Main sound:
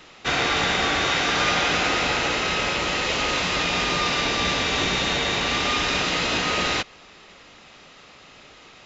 pump